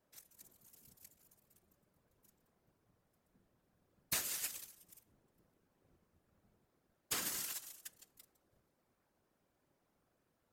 Water drops on a hot surface
Water drops on a hot ceramic cooktop.